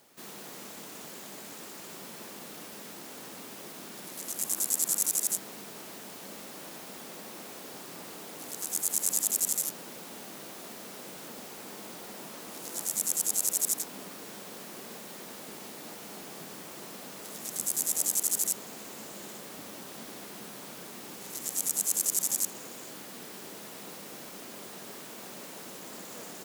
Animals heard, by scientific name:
Pseudochorthippus parallelus